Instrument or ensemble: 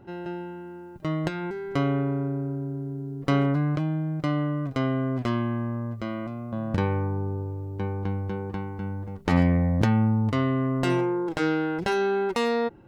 acoustic guitar